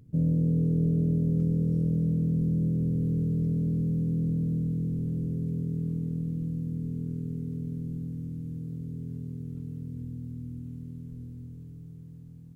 a multisample pack of piano strings played with a finger
piano, strings, multi, fingered